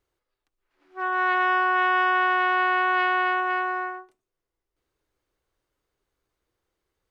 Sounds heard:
trumpet, brass instrument, musical instrument, music